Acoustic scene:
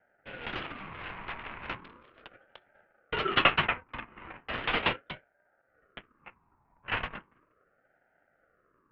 kitchen